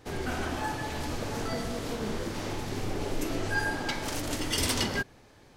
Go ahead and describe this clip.
interior sales area supermarket, noise equipment, footsteps, area near the cash registers, no background music. Kiev, Ukraine, 2010, Zoom H2